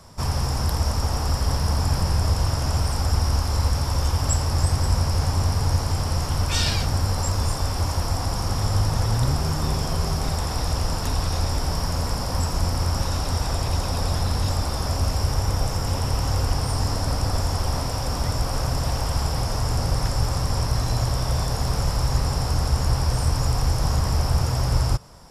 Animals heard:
Black-capped Chickadee, Gray Catbird